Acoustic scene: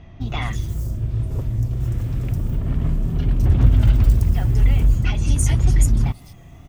car